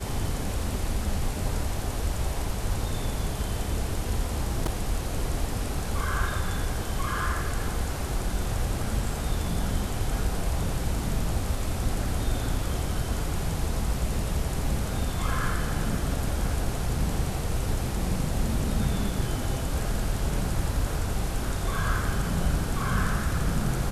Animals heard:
Black-capped Chickadee, Red-bellied Woodpecker